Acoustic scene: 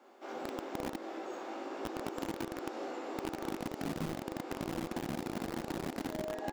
subway